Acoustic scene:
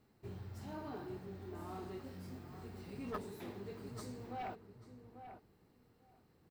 cafe